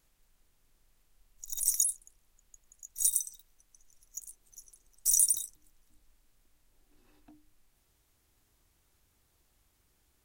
Payal Anklet Jewelery2
Some jewellery sounds
Payal, Anklet, Jewellery